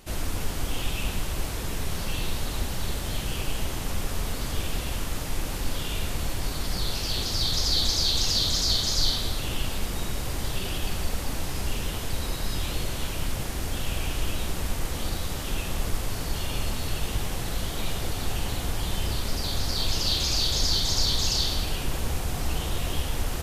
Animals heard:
Black-throated Green Warbler, Ovenbird, Red-eyed Vireo, Winter Wren